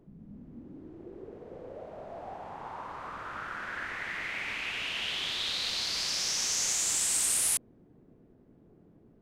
Simple white noise sweep made on FL Studio 10
effect, fx, noise, sfx